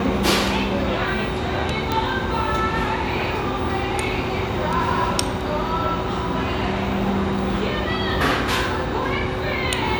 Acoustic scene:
restaurant